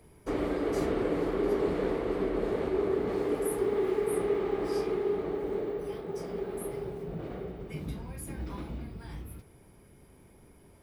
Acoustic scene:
subway